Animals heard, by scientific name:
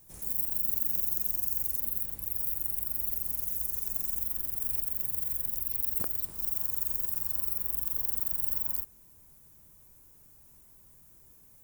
Chorthippus biguttulus